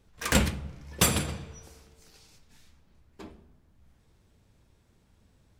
door push bar open nearby echo large room
large, echo, push, door, open, room, bar, nearby